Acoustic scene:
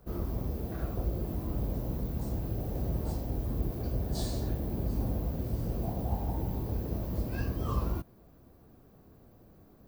residential area